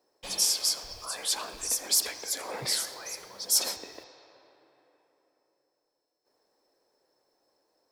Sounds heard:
whispering, human voice